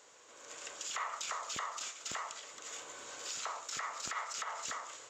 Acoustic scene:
kitchen